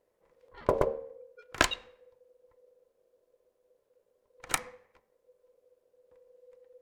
House Door Lock And Close Interior
House door lock and closed. Recorded using an Oktava MK012 and Marantz PMD661 recorder.
close, closing, door, doors, house, lock, opening, wooden